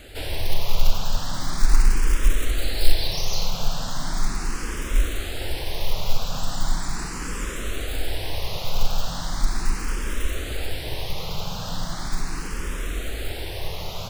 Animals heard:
Black-and-white Warbler, Magnolia Warbler